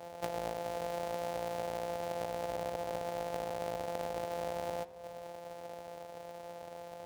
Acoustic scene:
street